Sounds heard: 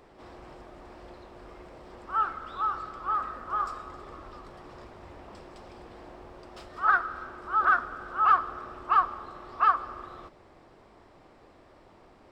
crow, bird, wild animals, animal